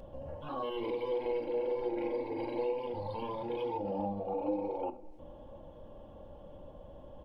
Toilet monster or something
Some guy or creature roaring.
I recorded this track for a cartoon show, but i scrapped it and tried a similar approach, cause this one sounded too much like a monster sitting in the sewers.
creature, liquid, man, monster, toilet